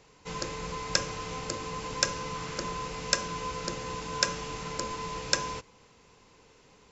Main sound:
valve